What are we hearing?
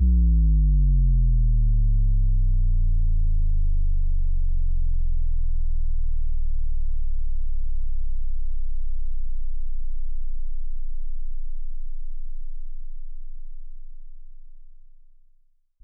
Sub impact sound fx
Sub, low, massive